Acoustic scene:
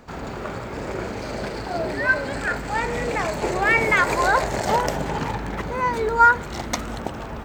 residential area